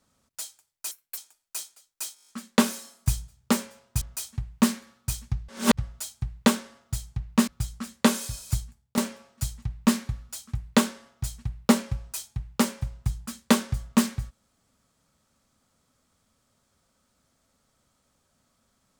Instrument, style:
drum kit, pop